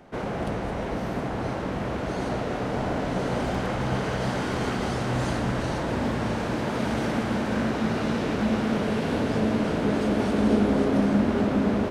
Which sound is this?
20211010 Ronda LitoralCarrerGuayaquil Traffic Noisy Monotonous
Urban Ambience Recording at Ronda Litoral by Guayaquil Street, Barcelona, October 2021. Using a Zoom H-1 Recorder.